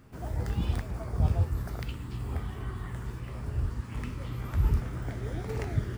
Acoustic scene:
park